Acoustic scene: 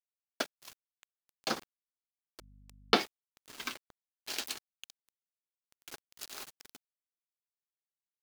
kitchen